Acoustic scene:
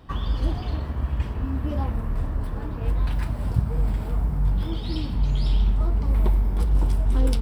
park